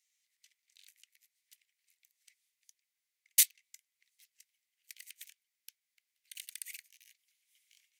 Vintage camera clicks and wind
Mono sound of a vintage camera in action
35mm-camera, camera-rewind, Vintage-camera, camera-wind, film-camera, camera-shutter, rolliflex